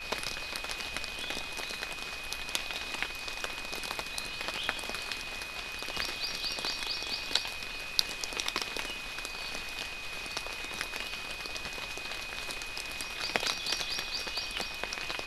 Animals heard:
Hawaii Amakihi, Iiwi